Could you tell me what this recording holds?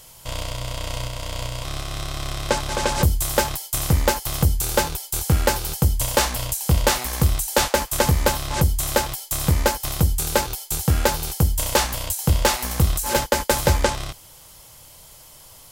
This sound was created with layering and frequency processing.
BPM 172
Key F# maj